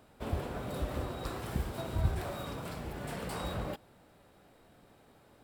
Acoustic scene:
subway station